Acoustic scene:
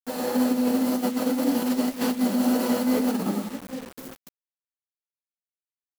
cafe